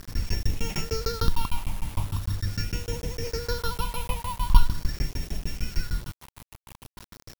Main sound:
mosquito